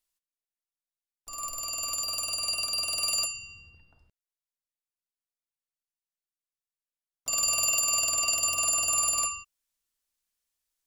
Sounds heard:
telephone, alarm